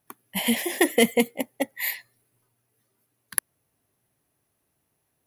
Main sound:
laughter